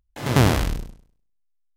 Stab fx for hardstyle, house
Created with audacity
electro, fx, hardstyle, hit, house, stab